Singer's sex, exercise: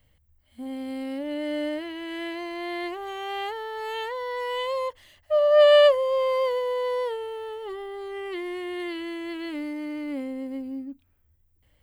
female, scales